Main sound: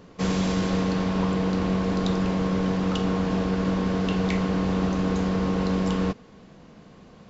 pump